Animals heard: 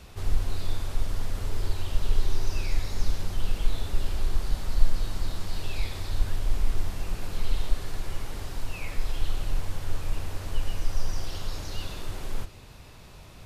Blue-headed Vireo, Chestnut-sided Warbler, Ovenbird, Red-eyed Vireo, Veery